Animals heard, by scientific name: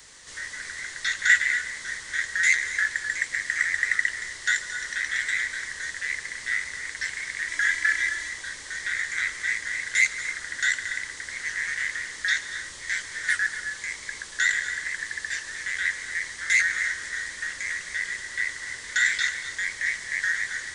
Boana bischoffi